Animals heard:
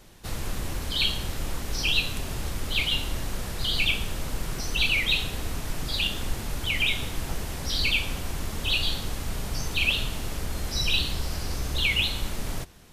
Black-throated Blue Warbler, Red-eyed Vireo